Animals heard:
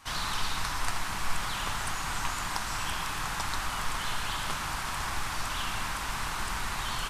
Blackburnian Warbler, Ovenbird, Red-eyed Vireo